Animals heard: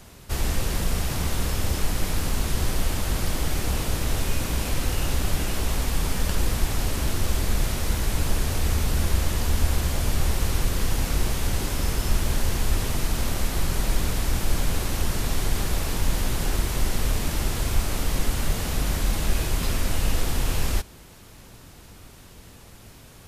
Black-throated Green Warbler, Scarlet Tanager